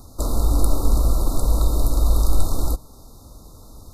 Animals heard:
Hermit Thrush